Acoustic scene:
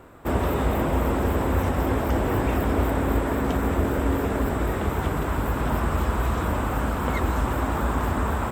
park